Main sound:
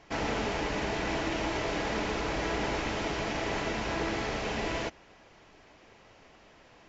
fan